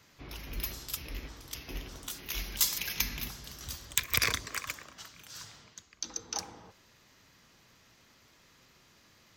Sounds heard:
footsteps, keychain